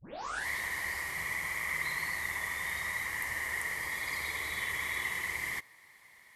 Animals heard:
Eastern Wood-Pewee, Veery